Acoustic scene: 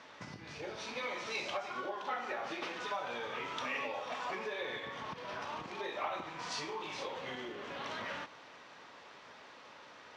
crowded indoor